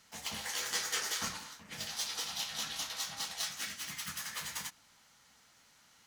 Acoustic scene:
restroom